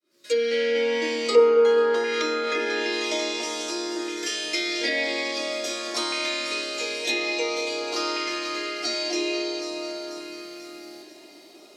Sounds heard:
harp, musical instrument, music